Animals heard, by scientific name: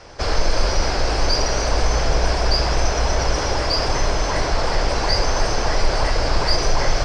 Adenomera marmorata, Leptodactylus notoaktites